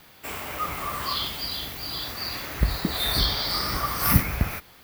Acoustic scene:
park